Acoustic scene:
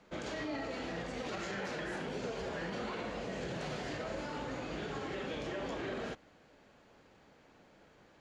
crowded indoor